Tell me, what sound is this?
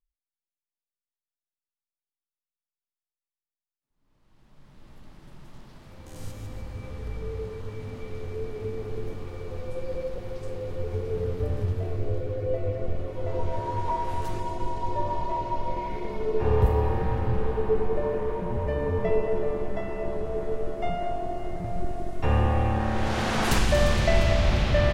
Cinematic elements with a piano melody